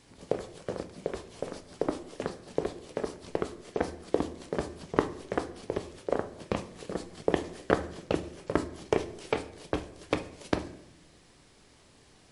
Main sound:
footsteps